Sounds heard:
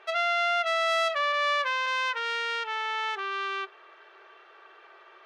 trumpet, brass instrument, musical instrument, music